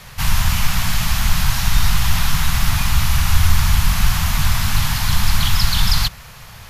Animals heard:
Ovenbird